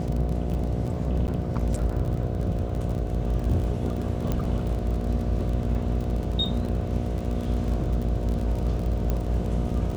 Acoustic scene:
bus